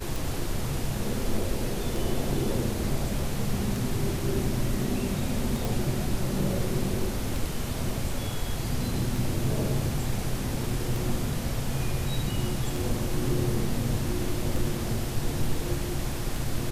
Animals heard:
Hermit Thrush